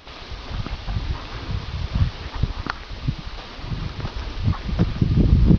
Fosa común de inmigrantes ahogados en el río Evros, en la frontera greco-turca
Mass grave of immigrants drowned in the river Evros, on the border between Greece and Turkey